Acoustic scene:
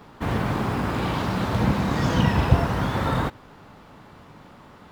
residential area